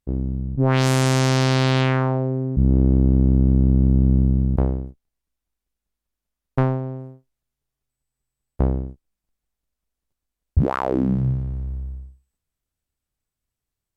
SAMPLE CHAIN for octatrack